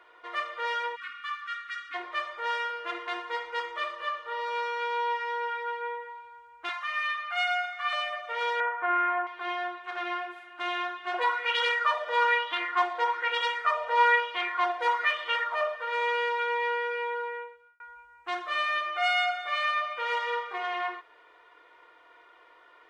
Last Post 3
A stereo recording of a bugler rehearsing the Last Post in a hall.Mixdown from two recordings, both of which had a squeaky self closing door noise present.This version was submitted in response to a request to remove traffic rumble. Zoom H2 front on-board mics.
commemoration, military, ultimate-sacrifice